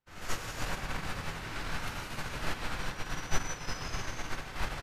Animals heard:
Black-throated Green Warbler